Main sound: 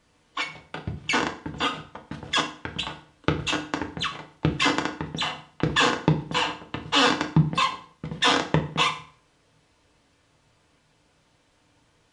footsteps